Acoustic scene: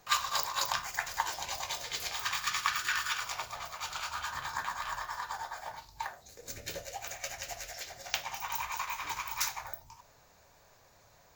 restroom